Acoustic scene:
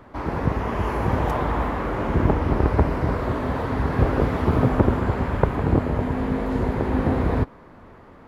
street